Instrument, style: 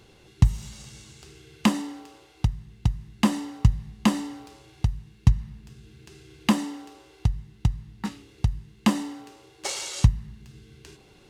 drum kit, rock